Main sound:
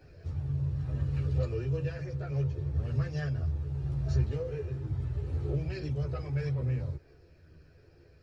speech